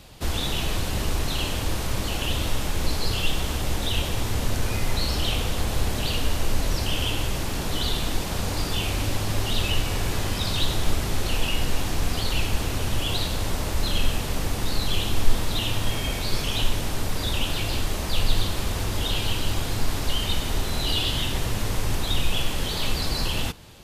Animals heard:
Red-eyed Vireo, Wood Thrush